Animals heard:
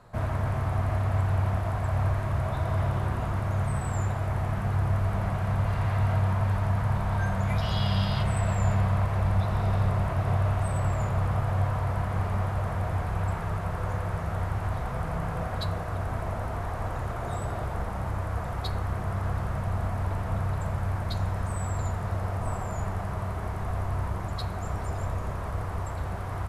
Red-winged Blackbird, Tufted Titmouse